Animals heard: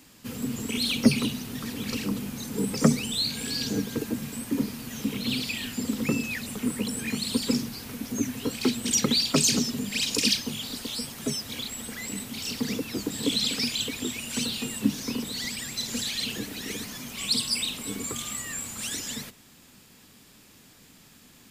Red-cheeked Cordonbleu, White-browed Sparrow-Weaver